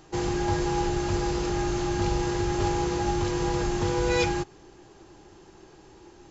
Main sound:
slide rail